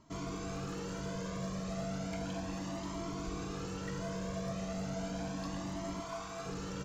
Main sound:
pump